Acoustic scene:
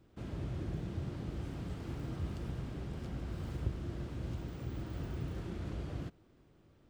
subway